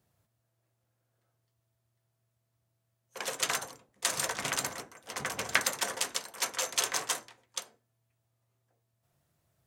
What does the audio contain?
quick locked metal door handle sound. As in - someone trying to open a locked door handle (interior home like a bedroom).